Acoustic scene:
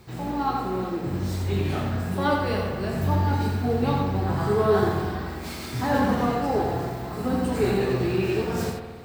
cafe